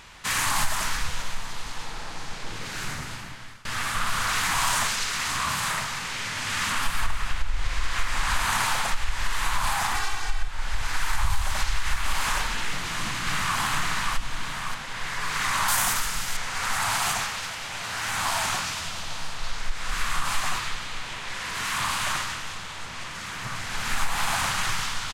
Immediate near highway
Flawed by wind unfortunaly, this is an unedited version, you might need to cut away the worst part at the end.